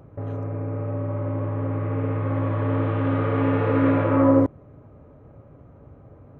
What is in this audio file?
A processed gong strike sample whose waveform has been reversed